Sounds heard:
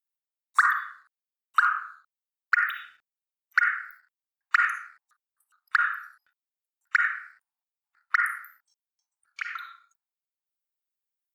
drip, liquid